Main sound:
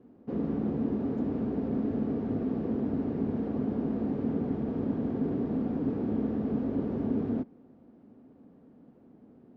fan